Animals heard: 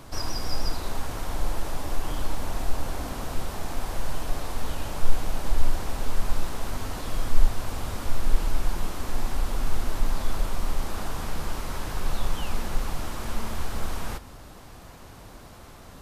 Blue-headed Vireo, Yellow-rumped Warbler